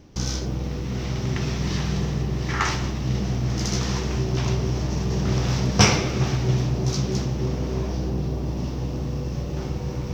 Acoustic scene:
elevator